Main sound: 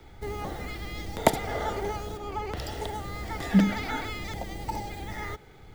mosquito